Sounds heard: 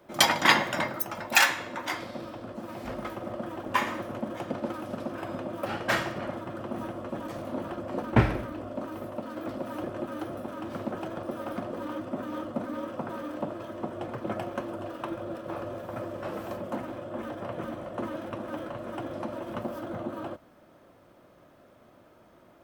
cutlery dishes, door open close